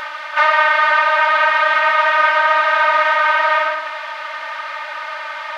Trumpet - Dsharp4
Part of the Good-sounds dataset of monophonic instrumental sounds.
instrument::trumpet
note::Dsharp
octave::4
midi note::51
good-sounds-id::2832
Dsharp4, neumann-U87, single-note, trumpet, multisample, good-sounds